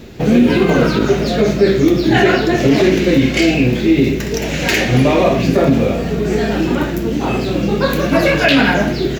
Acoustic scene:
crowded indoor